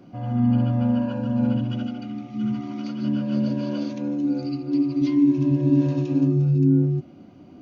playing with a box micro contact
home, made, instrument, ambient